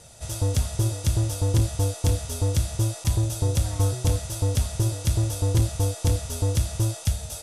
Loopy Sound Effect Jam
Nice sound to use it as loops and ringtones.
funky, jam